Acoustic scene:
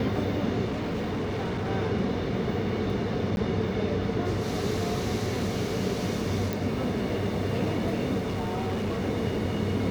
subway